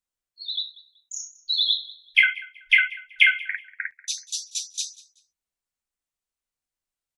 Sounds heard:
chirp and tweet, bird vocalization and bird call and bird song, bird, wild animals, animal